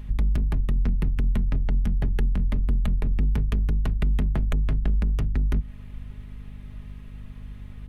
Square Bass #1
Square Bass in Serum
Dance, EDM, Electric